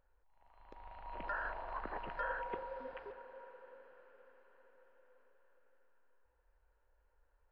distress signal
I designed this sound to be a distress beacon coming from some long lost spacecraft.